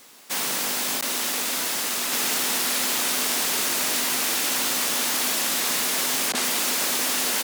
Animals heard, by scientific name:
Chorthippus biguttulus